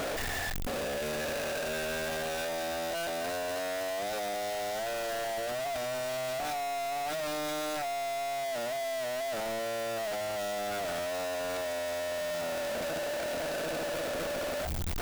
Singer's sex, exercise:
male, scales